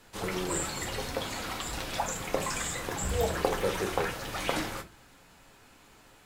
Cieszyn street Wenecja
The ambience of Wenecja str. The sound of a small river Młynówka, city Cieszyn. In the background you can hear cars and a talking family.
October 2021.